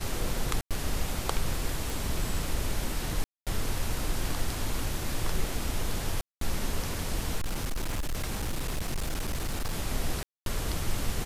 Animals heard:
Golden-crowned Kinglet